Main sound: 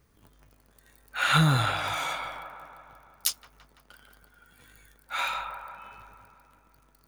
sigh